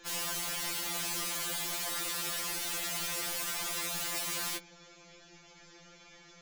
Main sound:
pump